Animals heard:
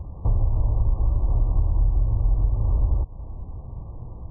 Scarlet Tanager